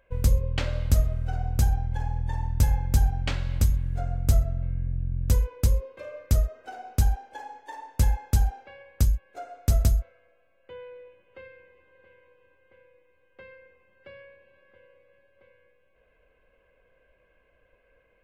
Hip-Hop loop #17
Rap beat loop in which I used piano samples. Created in LMMS.
kick, Hip-Hop, rap, drum, piano, loop, beat, bass, music